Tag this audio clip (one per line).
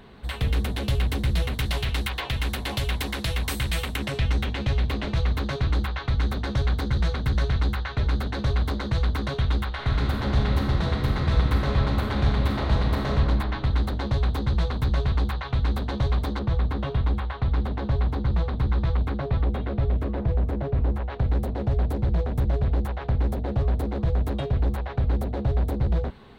electronic
rave
dance
acid